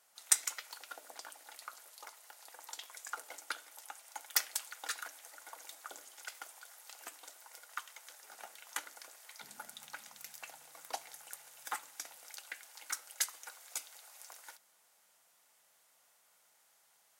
Frying an egg, high heat. Frying sounds only.
EGG, EGGS, FRYING, OWI